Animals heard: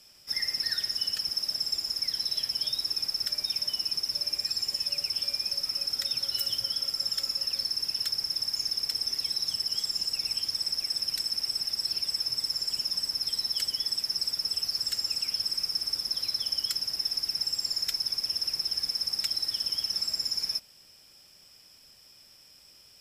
Klaas's Cuckoo